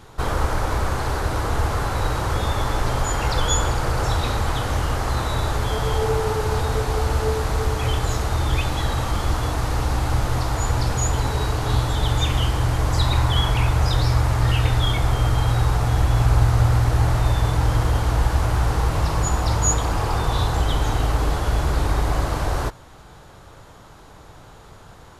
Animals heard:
Black-capped Chickadee, Gray Catbird, Song Sparrow